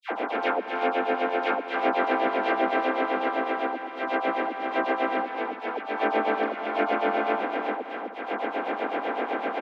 Piano loop 120
sampler, piano